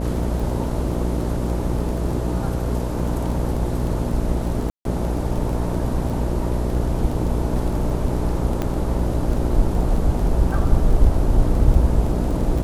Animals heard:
Canada Goose